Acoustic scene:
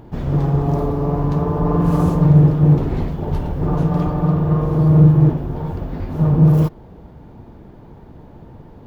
bus